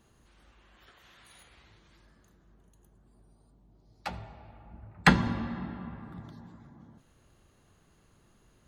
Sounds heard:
door open close